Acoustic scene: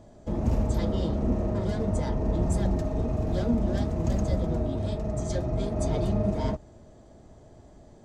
bus